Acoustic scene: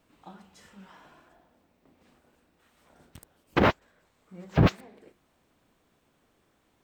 elevator